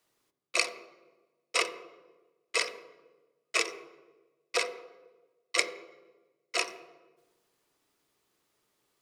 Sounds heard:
tick-tock, clock, mechanisms